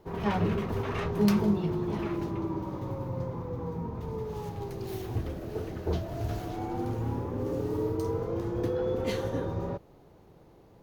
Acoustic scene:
bus